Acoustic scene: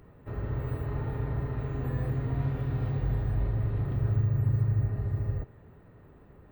bus